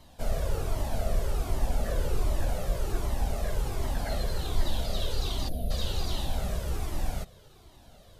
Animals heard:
Ovenbird, Red-winged Blackbird